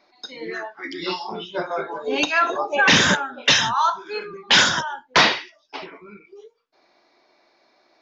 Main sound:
cough